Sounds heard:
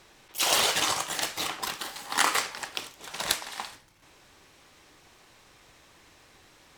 tearing